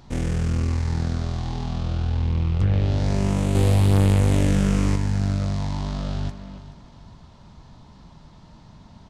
UH Pad 001
Hard growling lead synth sound (NOT a pad as the title suggests). Tweaked from the Zebra synth.
hard, synth, electronica, lead